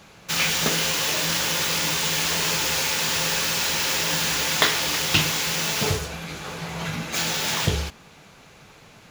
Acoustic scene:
restroom